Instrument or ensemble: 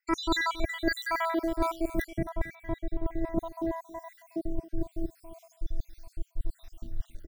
harpsichord